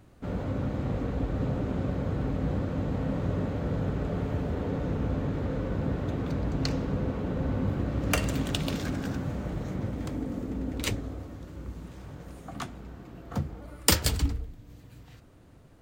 heavy door open close outside to inside
A heavy-duty studio door opening and closing from outside in the loud hallway to inside the studio.
open, loud, heavy, close, closing, opening, quiet, hallway, thud, door, iron, studio